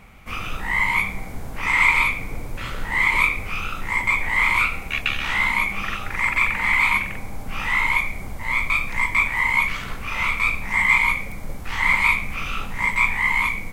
frogs, a few, minimal traffic noise
This is a recording of a handful of frogs. It was recorded on a TASCAM DR-05 field recorder. There is a little bit of traffic noise in sections.